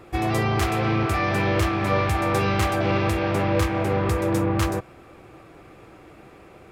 Guitar jam im Am (Ableton live)
This is simple live improvisation with help Abletone live, where I played on my electric guitar. Recorded the guitar, bass, and drums loops for accompaniment, and use an echo-distortion electric guitar for a solo-lead party.
The sequence of chords - Am & G.
Temp - 120 bpm.
It will suit like a soundtrack for your different needs or background music for your podcasts. Enjoy:)